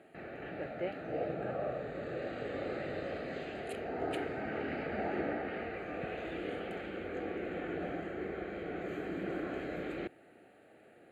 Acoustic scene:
residential area